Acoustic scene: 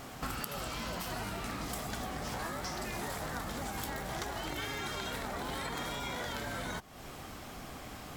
park